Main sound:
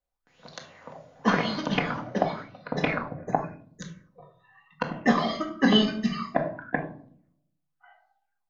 cough